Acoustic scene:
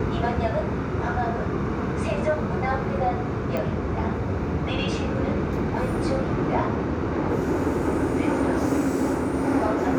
subway